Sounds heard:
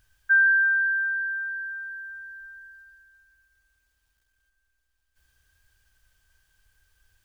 piano, keyboard (musical), musical instrument, music